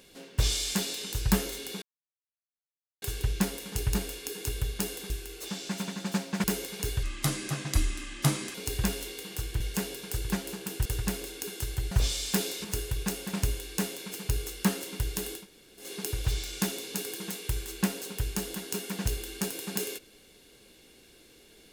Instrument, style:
drum kit, dance